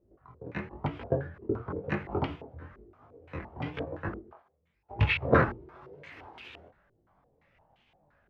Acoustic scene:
kitchen